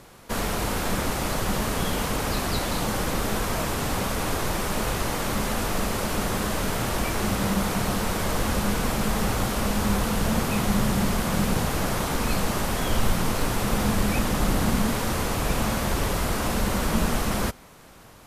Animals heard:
Fox Sparrow